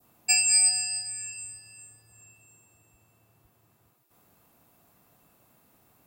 Wrench hit F#3
Recorded with DPA 4021.
A chrome wrench/spanner tuned to a F#3.